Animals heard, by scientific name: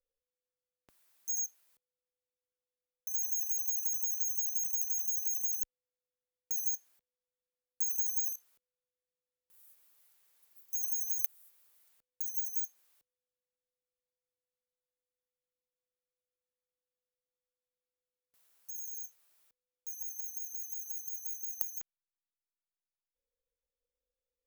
Gryllodinus kerkennensis